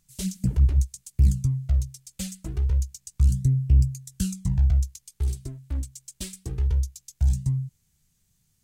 MR Phasy
Lofi recording, analog Yamaha MR10 Drum Machine raw beat. 80's classic drum machine.
Analog, Classic, Drum-Machine, Lofi, Phaser, Yamaha-MR10